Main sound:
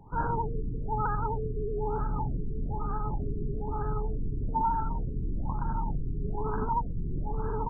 mosquito